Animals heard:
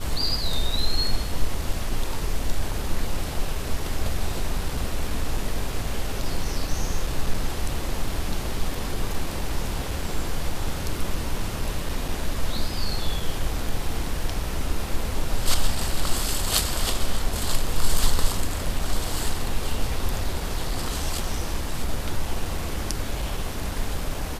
Black-throated Blue Warbler, Eastern Wood pewee